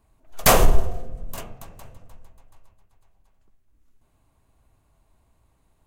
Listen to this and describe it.
Locker Slam 1
Slamming of a metal locker.
slam, metal, Locker